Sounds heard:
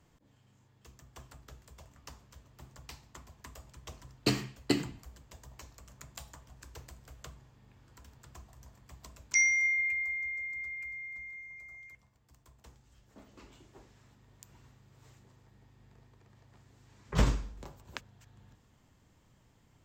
keyboard typing, phone ringing, window open close